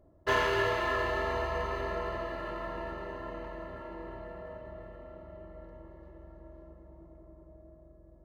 Creative Sounddesigns and Soundscapes made of my own Samples.
Sounds were manipulated and combined in very different ways.
Enjoy :)
Atmospheric, Bending, Cinematic, Crescendo, Cymbal, Dimension, Folding-Space, Sci-Fi, Sound-Effect, Soundscape, Space, Spooky, Strange